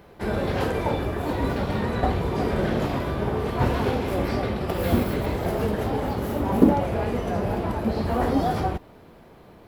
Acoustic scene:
crowded indoor